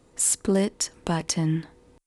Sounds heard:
female speech and woman speaking, speech, human voice